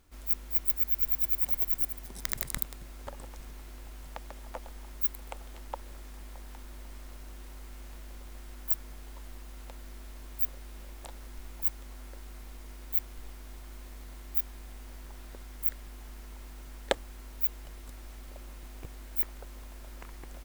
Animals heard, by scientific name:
Phaneroptera falcata